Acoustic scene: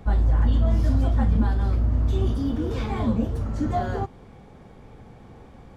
bus